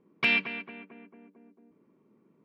DW GM CHORD
DuB HiM Jungle onedrop rasta Rasta reggae Reggae roots Roots